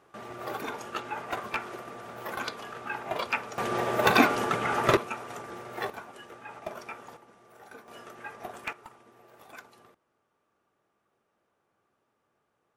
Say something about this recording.
dish-washer-00
Dish washer in operation
dish, washer, cleaning